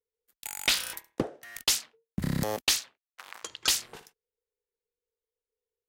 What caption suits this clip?
SnaredArtifacts 120bpm03 LoopCache AbstractPercussion
Abstract Percussion Loop made from field recorded found sounds
Loop, Abstract, Percussion